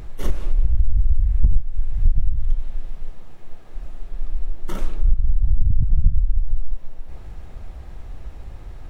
Atmospheric building outside
Building Rode Outdoors